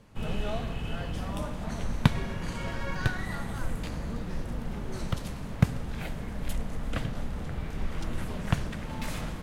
0295 Mullae park football
People playing football and talking in Korean. Golf in the background.
20120616
field-recording, football, korea, korean, seoul